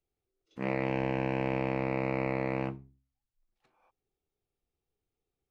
Sax Baritone - C2
Part of the Good-sounds dataset of monophonic instrumental sounds.
instrument::sax_baritone
note::C
octave::2
midi note::24
good-sounds-id::5273
baritone, C2, good-sounds, multisample, sax, single-note